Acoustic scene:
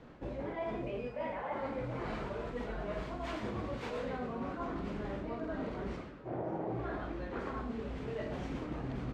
cafe